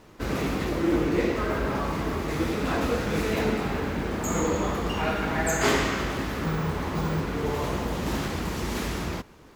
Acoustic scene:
crowded indoor